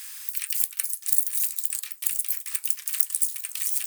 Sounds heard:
keyboard typing, keychain, phone ringing